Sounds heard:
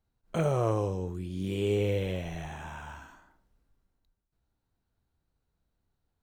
male speech and man speaking, human voice, speech